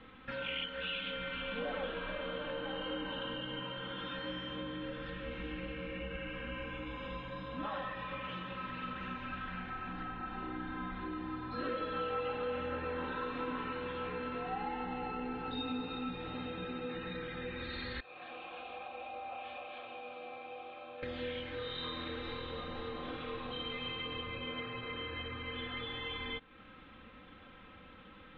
Myst Jungle Tribal Dark Thriller Vocal Atmo Woman Men Animals Birds Drone Cinematic Surround